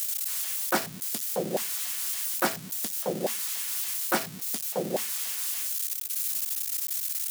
glitch step
glitch, idm, step